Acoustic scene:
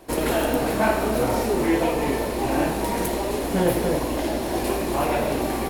subway station